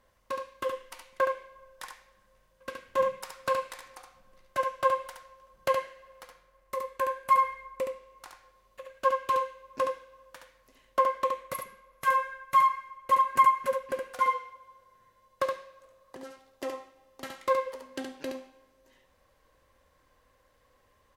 Flute Play C - 17
Recording of a Flute improvising with the note C
Acoustic, Flute